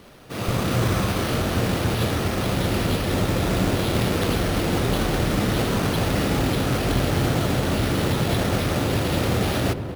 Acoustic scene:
park